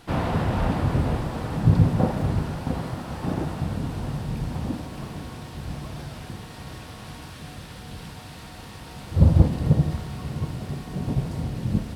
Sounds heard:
thunder, rain, water, thunderstorm